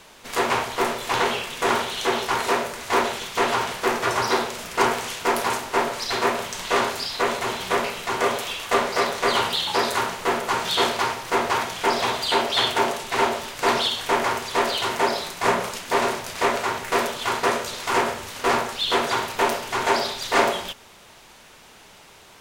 20070406.rain.stable
Raindrops fall on a metal plate at the entrance of Bernabe House (Carcabuey, S Spain) stable, while outside rains heavily. You can also hear chirps and wing fluttering from Common Sparrow and a couple of Swallows that were at their nest. Sennheiser ME66+MKH30 into Shure FP24, into iRiver H320. Decoded to MS stereo with Voxengo free VST plugin.
chirp, field-recording, south-spain, sparrow, spring